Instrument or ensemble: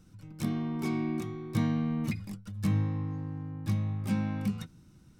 acoustic guitar